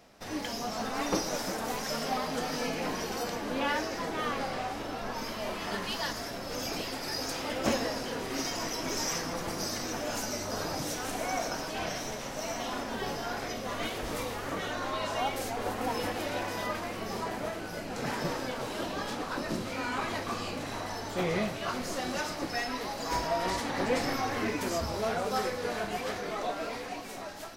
Bastoners walking through the market of Sant Andreu. Nov 30, 2013. Zoom H2.
bastoners, bells, field-recording, market, people, rattles, sonsstandreu, soundscape